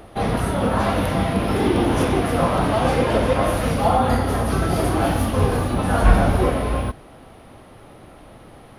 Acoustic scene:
cafe